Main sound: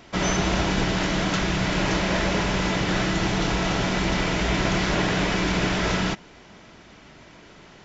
fan